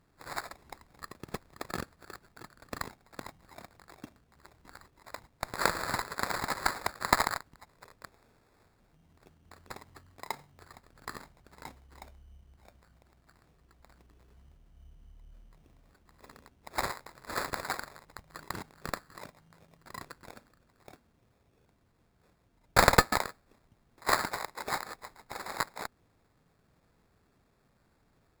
Soul Food 4
A nice black dachshund eating his chunks. His name called Soul and was recorded with the Zoom H4 at home
food, dog, dachshund, breakfast, chunks, kibbles, dinner, puppy, eat, eating